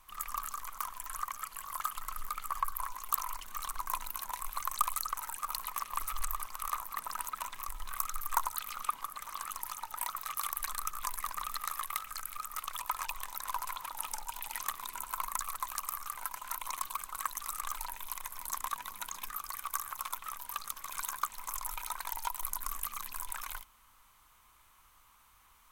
This is a field recording of a small rivulet formed on a mountain fire road after a rainfall. The water was tumbling over rocks and into small puddles.
Atmosphere, Field-Recording, Mountain-stream